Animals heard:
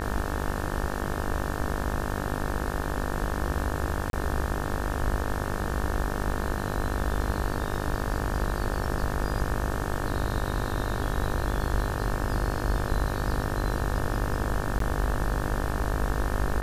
Winter Wren